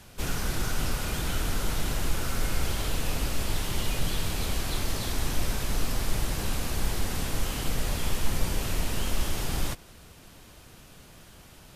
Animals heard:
American Crow, Ovenbird, Red-eyed Vireo